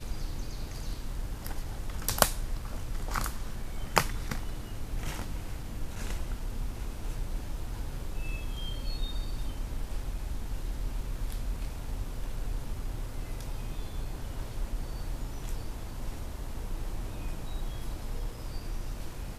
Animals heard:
Black-throated Green Warbler, Hermit Thrush, Ovenbird